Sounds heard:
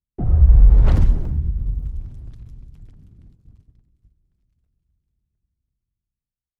fire